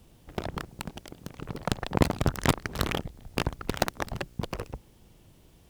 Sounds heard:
crumpling and crinkling